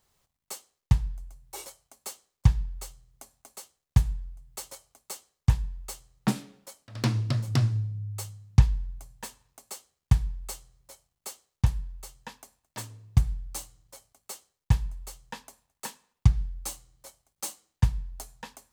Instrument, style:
drum kit, reggae